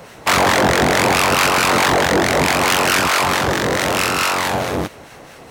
This is a lead synth sound I made for the XS24 on the Nord Modular G2 and Universal Audio UAD emulations of the Neve EQs, LN1176 Limiter, 88RS, Fairchild, and Pultec EQs. Also used the Joe Meek EQ from protools.
darkpsy, fm, g2, goa, lead, modular, nord, psytrance, synth